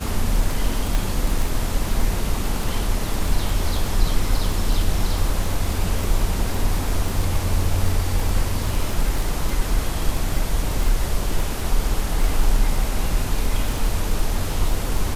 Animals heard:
Ovenbird